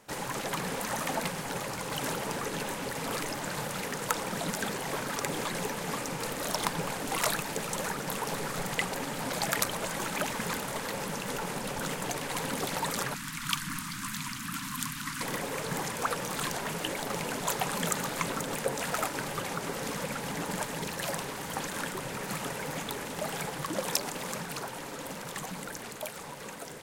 This is a recordings of the water running in a little creek at Wollemi National Park, NSW, Australia. It is a 2 minute sample. Hope you enjoy this one. Fa:z